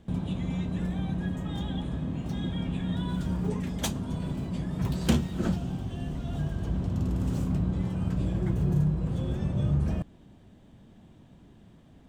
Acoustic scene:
bus